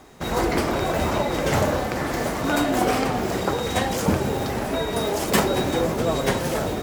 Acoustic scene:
subway station